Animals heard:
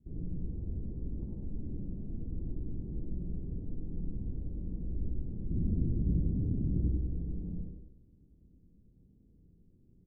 unidentified bird